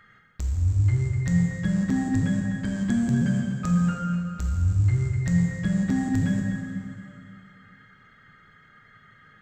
dramatic and minimalist theme with psychadelic salsa piano and some kind of sub dub bass
You can use the full version, just a piece of it or mix it up with 8 bar loopable chunks.
phantom, sub, drama, bass, loop, music, dramatic, danger, theme, piano, salsa, retro, promise, psychadelic, pact, circus, synth, dub, video, game, loopable, electro